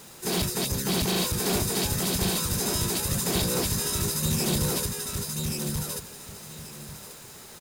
Starwars Chase 400
100, 200, 400, beat, bpm, catchy, drum, loop, music